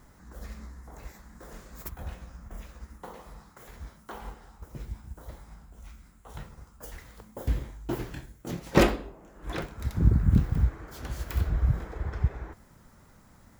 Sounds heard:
door open close, footsteps